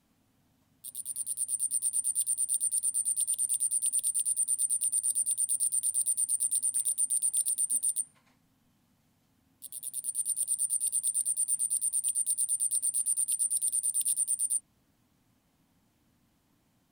Night Cricket (single)
This night cricket has entered inside my sink.. I don't know how and why! I recorded it as my computer wasn't far. You can hear it's inside the sink and its wings are touching the inside of the sink.
ntg3+ into RME babyfacepro
night, cricket, insects, summer, nature, crickets